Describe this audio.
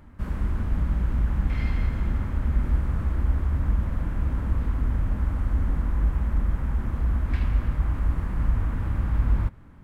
Soundscape recording made from the center of the Turia Garden in Valencia after midnight. The traffic flows around the garden and there is a constant change with the moving sounds of cars, motorbikes, some sirens, trucks.
Recorded with head-worn binaural Soundman OKM microphones.